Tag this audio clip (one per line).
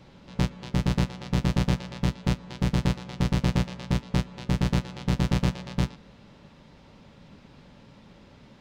acid
bass
dance
electronica
trance